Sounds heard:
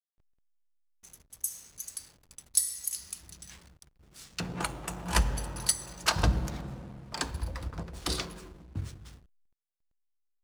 door open close, footsteps, keychain